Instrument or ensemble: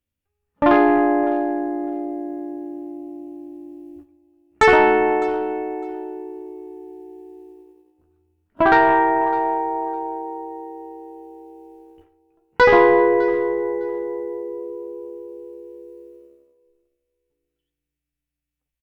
electric guitar